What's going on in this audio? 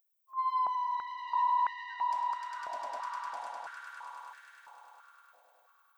Door creaking 04 with Reverb
close, closing, clunk, creak, creaking, creaky, door, handle, hinge, hinges, lock, open, opening, rusty, shut, slam, slamming, squeak, squeaking, squeaky, wood, wooden